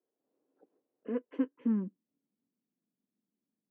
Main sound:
throat clearing